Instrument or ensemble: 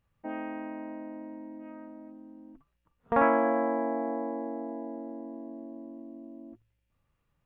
electric guitar